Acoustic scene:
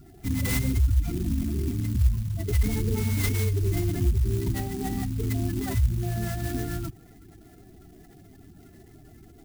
car